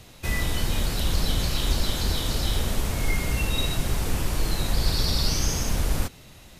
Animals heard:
Black-throated Blue Warbler, Hermit Thrush, Ovenbird, Red-eyed Vireo